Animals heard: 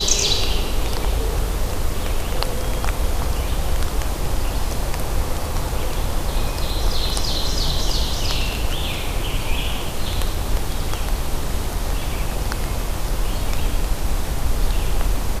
Ovenbird, Red-eyed Vireo, Scarlet Tanager